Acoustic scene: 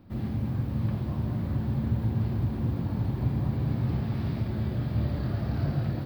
car